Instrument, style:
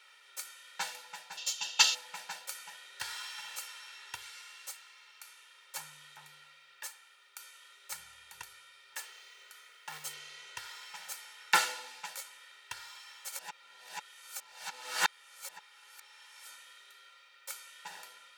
drum kit, jazz